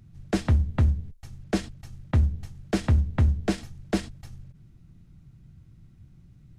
Trip Hop Devotion Beat 01
big beat, dance, funk, breaks
big, breaks, beat, funk, dance